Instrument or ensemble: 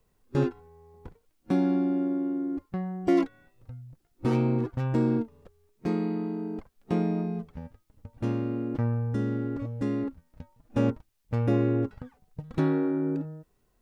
acoustic guitar